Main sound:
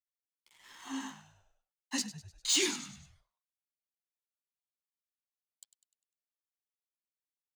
sneeze